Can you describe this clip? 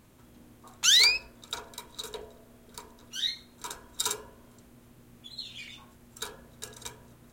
A coincident pair of mics placed next to a cage the mics were Electro Voice RE510 through a Shure FP24 into a Tascam HDP2.
I cannot get the stinking birds to really sing, yet they
do it normally and drive me crazy. Some of them may die today.
electro, canary, coincident, re510, tweet, voice, fp24, chirps, bird